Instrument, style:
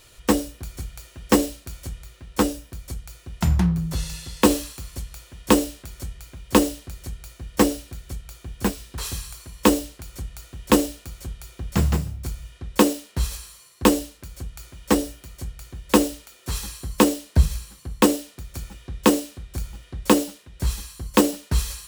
drum kit, rock